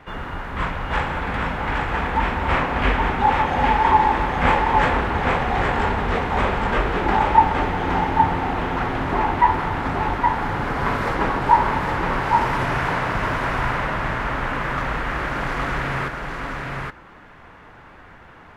City Trafic Tram Cars Rotterdam
Outdoor city traffic.
Rotterdam, The-Netherlands, Transport, Cars, Tram